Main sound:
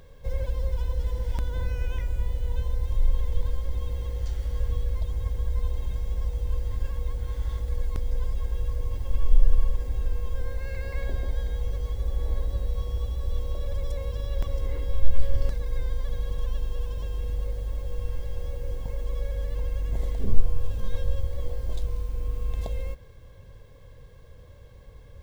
mosquito